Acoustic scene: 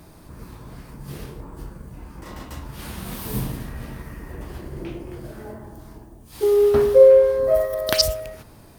elevator